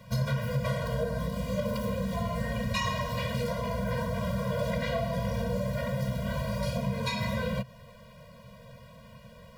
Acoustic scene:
crowded indoor